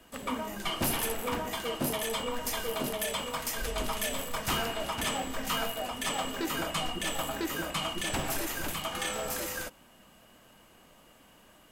Karelian Pies Fall From The Sky
Composition worked with Garage band. field recordings of Hailuoto/ Finland composed combining fragile and violent sounds.
fieldrecordings, Finland